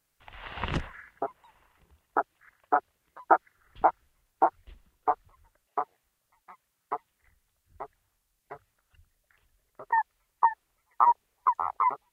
Mating season in this pond full of frogs. Hydrophones were about 30cm deep into the water, near the shore. In the last two minutes you can notice birds in the background. Croaking and squeaking. Some gain and cleanup was made in iZotope RX.
Stereo recording made with JrF d-series hydrophones into a Tascam DR-100mkiii thru Hosa MIT-129 Hi-Z adapters.